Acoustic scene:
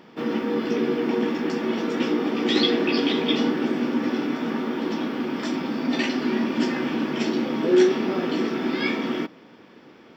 park